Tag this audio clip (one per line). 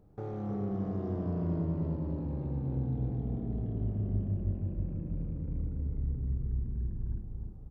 violin
string